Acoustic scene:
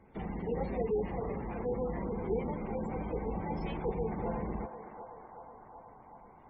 subway